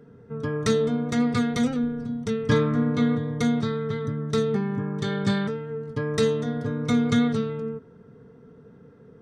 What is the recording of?
Eastern Guitar Nylon String 01 - 130bpm - D - New Nation
world, hip-hop, nylon, strum, real, dark, guitar, loop, trap, arabic, live, acoustic, nylon-string, music, string, eastern, pluck